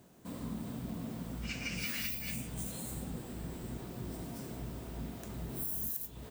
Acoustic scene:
park